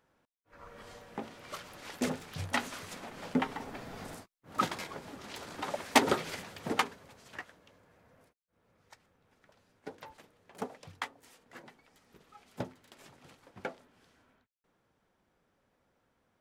Auto Rickshaw - Getting In, Getting Out, Getting In
Bajaj Auto Rickshaw, Recorded on Tascam DR-100mk2, recorded by FVC students as a part of NID Sound Design workshop.
Autorickshaw, Ric, Rick, Auto, Richshaw, Tuk, India